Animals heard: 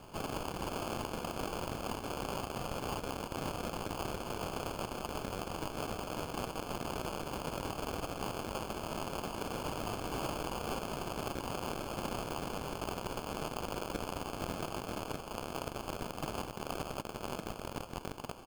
Northern Parula, Red-winged Blackbird